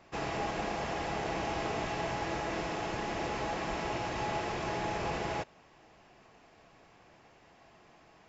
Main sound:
fan